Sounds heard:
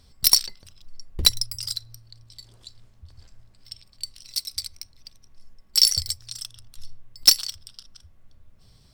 chink and clink, glass